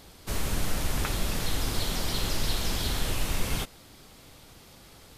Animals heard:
Ovenbird